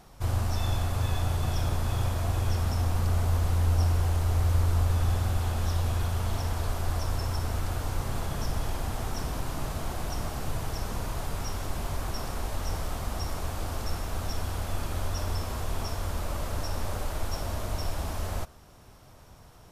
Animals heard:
Blue Jay, Red Squirrel